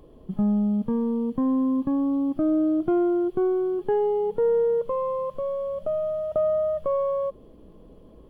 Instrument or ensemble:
electric guitar